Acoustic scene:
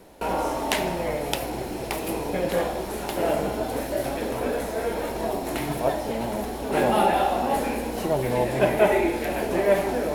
subway station